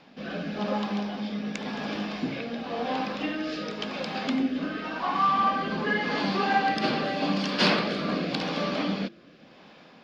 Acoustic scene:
cafe